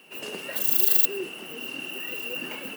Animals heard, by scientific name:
Rhacocleis germanica